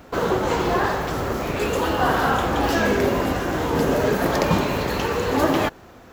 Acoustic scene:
crowded indoor